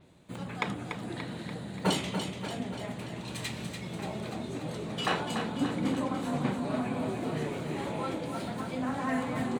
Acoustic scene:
restaurant